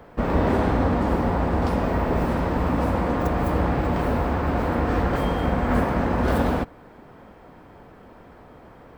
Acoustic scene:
subway station